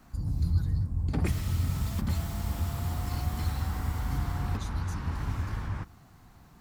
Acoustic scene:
car